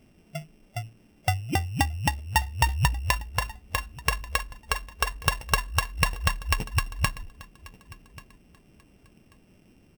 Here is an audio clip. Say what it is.
Glug Glug
Pouring a liqueur into a shot glass.
Recorded on a Blue Yeti Microphone through Audacity at 16bit 44000Hz.
Background noise filtered out.
boing, glug, jar, liquid, pour, pouring, water, whiskey